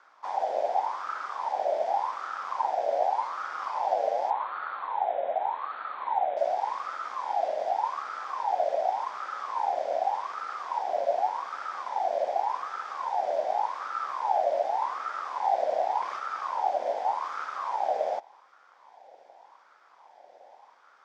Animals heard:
Hermit Thrush